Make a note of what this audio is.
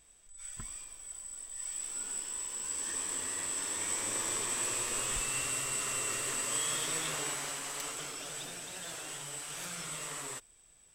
Hexacopter drone flight
I recorded this sound on the stage with Zoom H4n and Sennheiser shotgun mic.
hexacopter, copter, radio, pilot, flight, drone, control